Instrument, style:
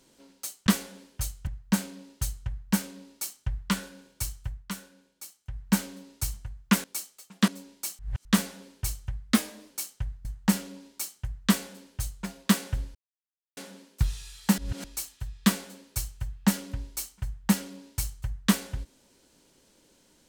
drum kit, rock